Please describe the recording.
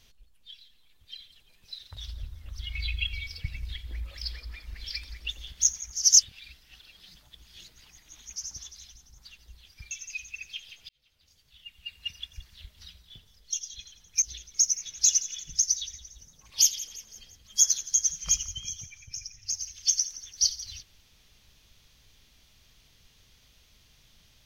pajaritos hifi
It's a sound of a group of birds which are signing in the early morning.